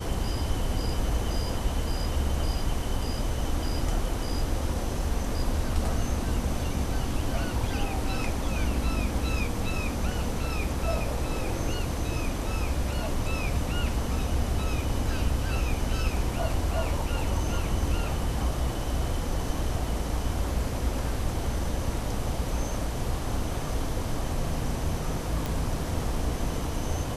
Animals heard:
Brown Jay